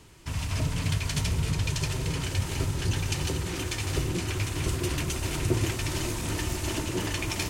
Recording of a stone mill wheel grinding dry corn for flour.
It's in a little stone outhouse, a generator outside powers a belt driven stone wheel. The recording changes in perspective and cycles from the lower part (a wooden crate to receive the milled flour) to the upper element (a large plastic funnel in which the dried corn grains are tipped) and then back down again.
Recorded in 2010.